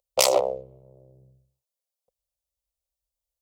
A very mean synth bass. Lots of growl and a nice round tone for songs that need a strong bass.